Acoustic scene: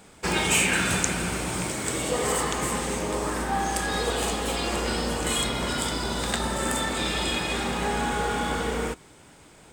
subway station